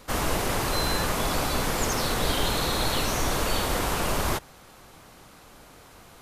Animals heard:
Mountain Chickadee, Western Tanager